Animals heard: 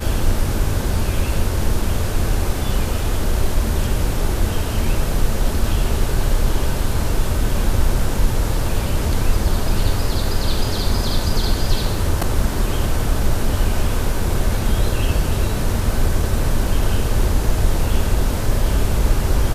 Ovenbird, Red-eyed Vireo